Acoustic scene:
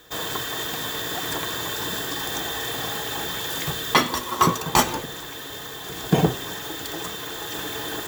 kitchen